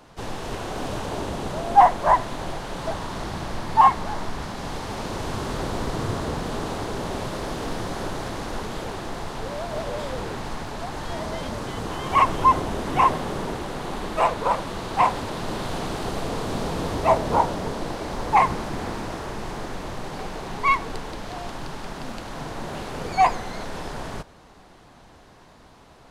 Recorded at the beach of west coast, in northern Denmark. A lot of waves, some people in the water and a dog barking, not far away from the mics. Sony HI-MD walkman MZ-NH1 minidisc recorder and two Shure WL183